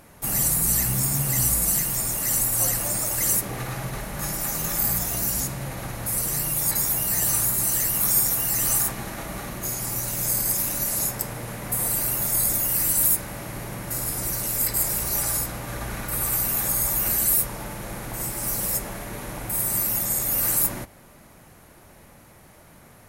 Oporto Afilador Oporto 2009
Simply, this is a recording of a knife grinder's in the market of Bolhao, Porto